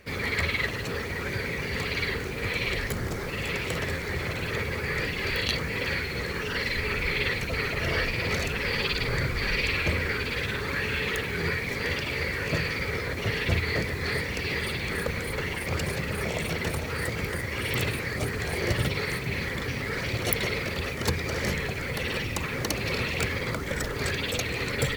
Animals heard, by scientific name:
Isophya rhodopensis